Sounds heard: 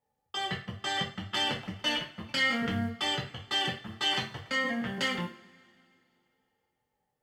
electric guitar, guitar, plucked string instrument, musical instrument, music